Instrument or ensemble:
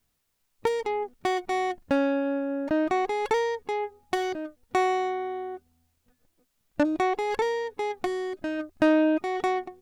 acoustic guitar